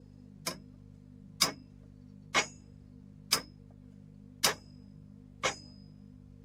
Sonido de un tubo contra un anillo.